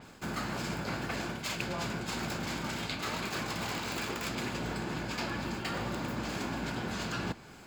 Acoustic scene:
cafe